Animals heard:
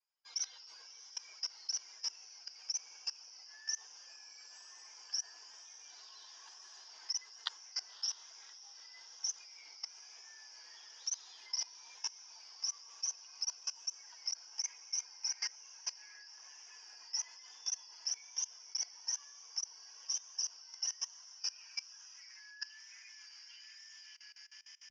Dusky-capped Greenlet, Gray Antbird, Hauxwell's Thrush, Purple-throated Fruitcrow, Screaming Piha